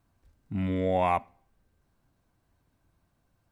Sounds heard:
male speech and man speaking, speech, human voice